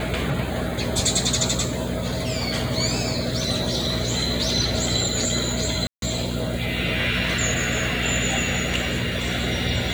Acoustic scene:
residential area